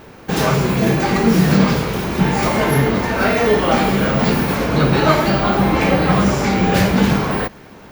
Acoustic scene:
cafe